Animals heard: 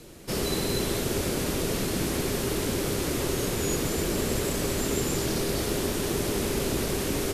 Black-throated Green Warbler, Golden-crowned Kinglet